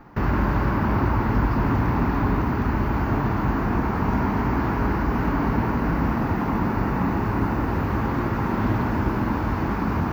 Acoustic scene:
street